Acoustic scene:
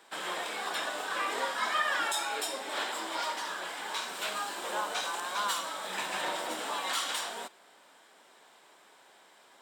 restaurant